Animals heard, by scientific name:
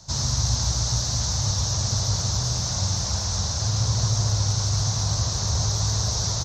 Magicicada cassini